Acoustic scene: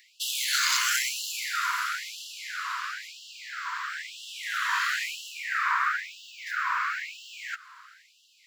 street